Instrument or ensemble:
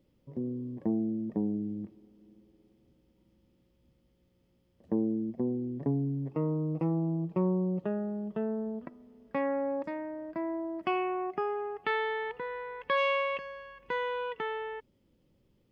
electric guitar